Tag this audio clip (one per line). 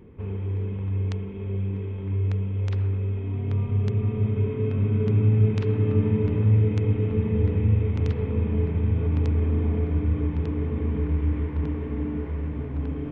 creepy
dark
echo
eerie
glitch
singing
spooky
vocal
voice